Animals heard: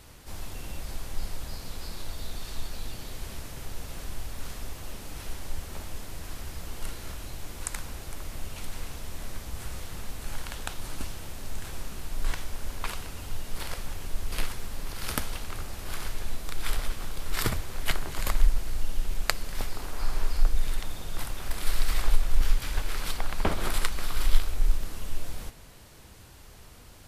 Ovenbird, Song Sparrow